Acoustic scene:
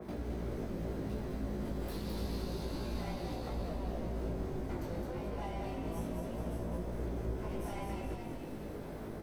subway